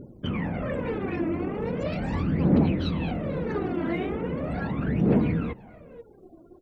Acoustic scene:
subway